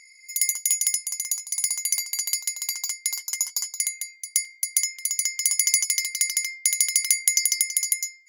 coffee cup spoon
Sounds of a ceramic coffee cup being hit with a steel spoon, single hits and repetitive fast hits for imitating a bell of sorts. CAUTION: may get noisy and ear-piercing ;)
I recorded this for my own sound design purposes (game SFX) and thought I would share it with anyone who may find it useful - if you do, please help yourself and enjoy!
household-objects, ringing